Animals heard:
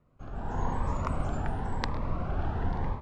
Blackburnian Warbler